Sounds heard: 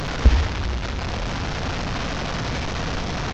boom, explosion